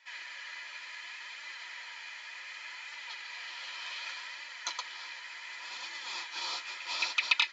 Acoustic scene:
car